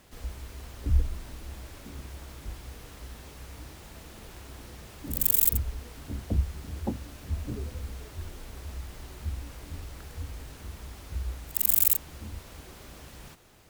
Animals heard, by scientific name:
Euthystira brachyptera